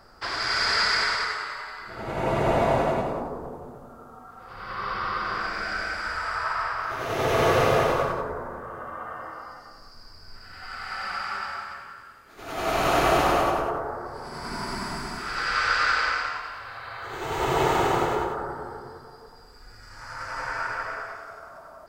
portal whisper
Just a mystery sound I've recorded and composed with Audacity. It would be good if you inform me when you use it in the comments section :)
ghost, horror, mystery, whisper, whispering